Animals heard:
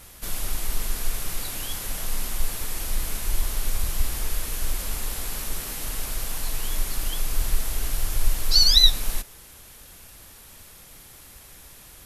Hawaii Amakihi, House Finch